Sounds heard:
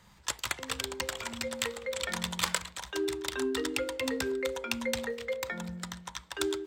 keyboard typing, phone ringing